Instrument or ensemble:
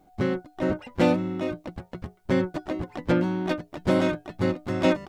acoustic guitar